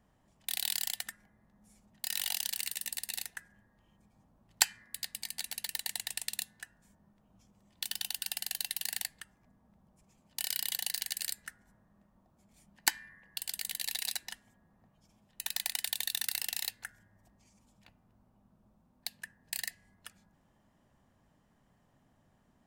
Close rewind of metronome and a music box
Willner metronome and a noname music box winding with different speeds.
Stopping the music box mid play.
Gear: Rode NT-2A - Roland Quad-capture. The sound is raw and has not been modified.
Saba Kapanadze.
Antique, Mechanical, box, hand-operated, mechanical-instrument, mechanism, music-box, musical-box, musicbox, toy, wind-up